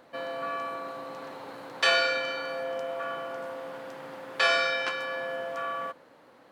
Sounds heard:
church bell, bell